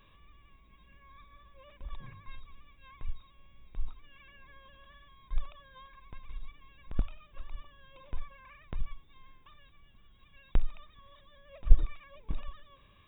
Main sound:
mosquito